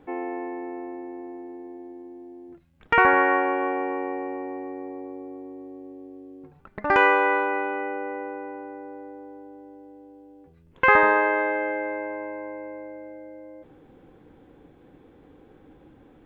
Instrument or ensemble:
electric guitar